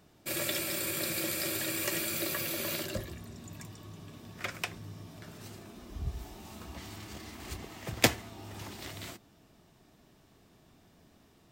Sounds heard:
running water